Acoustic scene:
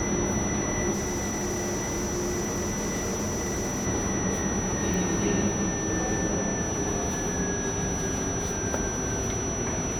subway station